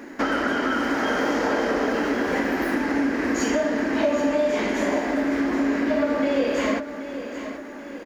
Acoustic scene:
subway station